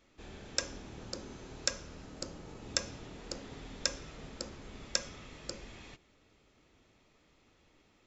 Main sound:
valve